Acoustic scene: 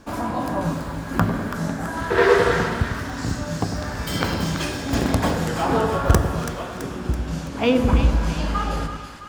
cafe